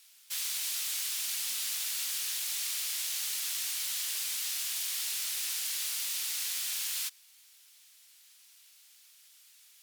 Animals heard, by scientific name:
Arcyptera fusca